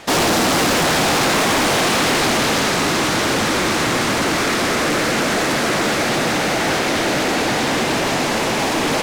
A stereo recording of the Pacific Ocean.
beach, breaking-waves, coast, ocean, pacific, pacific-ocean, sea, sea-shore, seaside, shore, surf, wave, waves